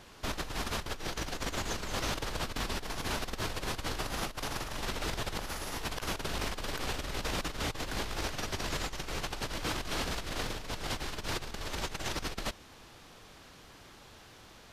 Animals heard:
American Redstart